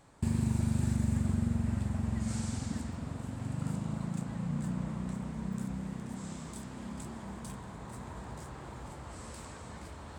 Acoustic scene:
street